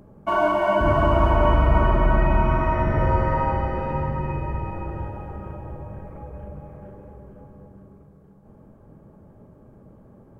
Das Artefakt 3
A set of variations of a scary soundscape.
Entirely made on a PC with software. No Mic or Instrument used. Most of the software I used for this is available for free. Mainly used: Antopya, Chimera and the Alchemy Player.